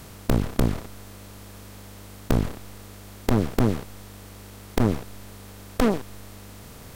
synth tom 2 setting on Yamaha PSS170, this is a high sound
80s, drum, portasound, pss170, retro, synth, tom, yamaha